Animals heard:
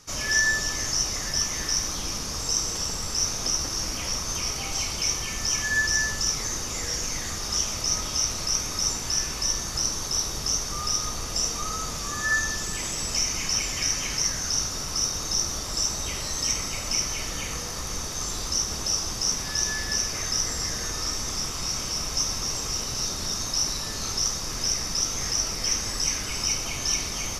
Blue-gray Saltator, Cinereous Tinamou, Horned Screamer, Undulated Tinamou, White-winged Becard, unidentified bird